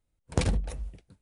It's a door... It opened... Nice
Noticed that my door was quite loud - so I recorded some sounds of it with my phone close to the moving parts of the door.